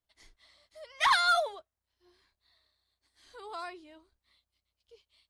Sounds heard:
yell, shout, human voice